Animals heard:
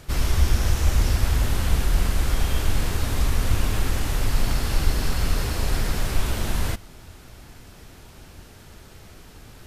Northern Parula, Pine Warbler